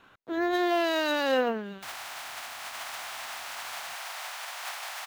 Samples from a FreakenFurby, a circuit-bent Furby toy by Dave Barnes.